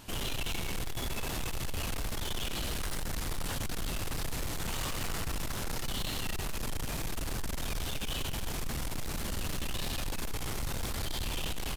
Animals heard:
Hermit Thrush, Red-eyed Vireo